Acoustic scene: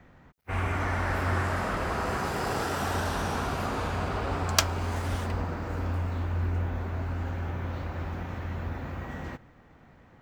street